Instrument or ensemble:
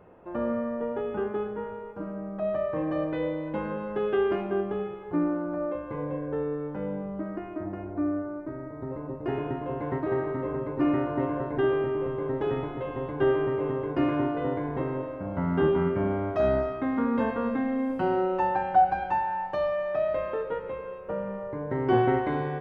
solo piano